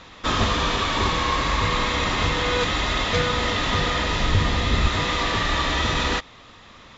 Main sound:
slide rail